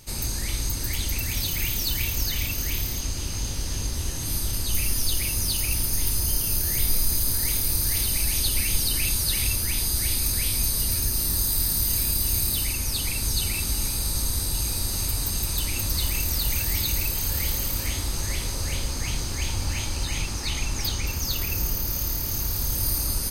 Early Morning Birds Waking up and Cicadas
This was recorded just as it was getting light before sunrise. Nature at its best. Location in south Georgia. Nature, birds, and cicadas.
cicadas, birds, dawn, nature, Before, up, waking, deep, south